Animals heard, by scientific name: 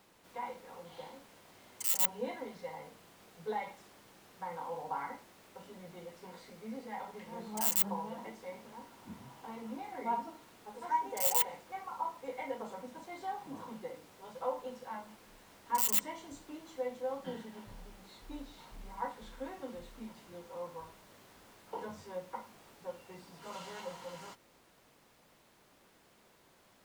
Incertana incerta